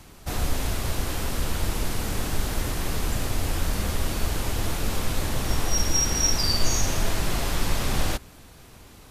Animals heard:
Black-throated Green Warbler